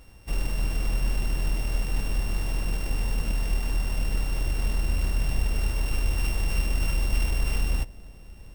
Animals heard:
Black-throated Green Warbler, Ovenbird